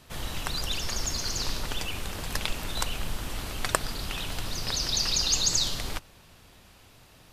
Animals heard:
Chestnut-sided Warbler, Red-eyed Vireo